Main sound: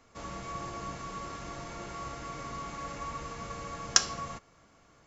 valve